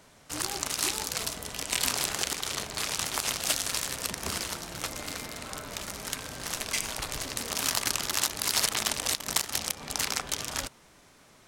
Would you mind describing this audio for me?
Some rustling of plastic packing in a shop.